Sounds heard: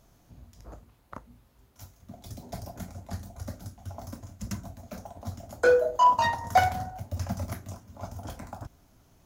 keyboard typing, phone ringing